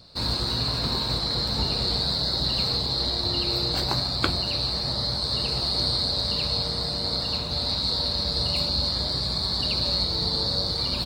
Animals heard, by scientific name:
Cyclochila australasiae